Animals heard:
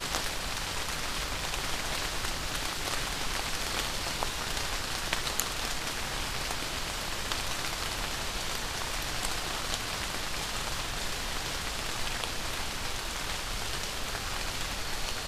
Black-throated Green Warbler